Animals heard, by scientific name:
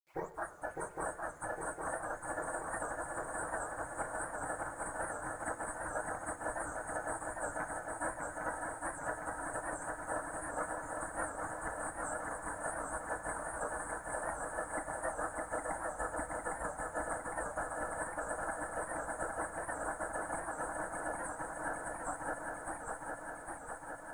Boana faber